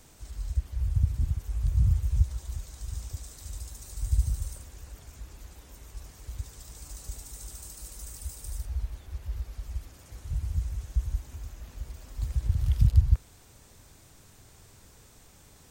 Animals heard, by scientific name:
Chorthippus biguttulus